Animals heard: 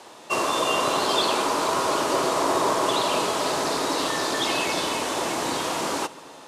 Hermit Thrush, Ovenbird, Red-eyed Vireo